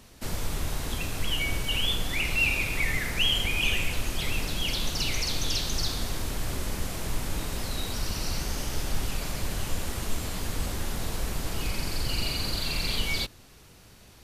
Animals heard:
American Robin, Black-throated Blue Warbler, Ovenbird, Pine Warbler, Rose-breasted Grosbeak, Scarlet Tanager